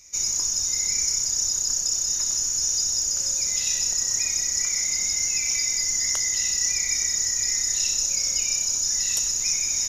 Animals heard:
Gray-fronted Dove, Hauxwell's Thrush, Rufous-fronted Antthrush